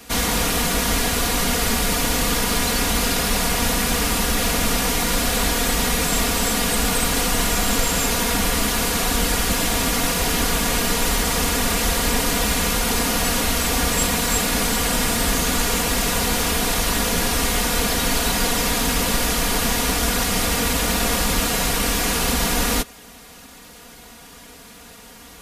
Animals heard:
Golden-crowned Kinglet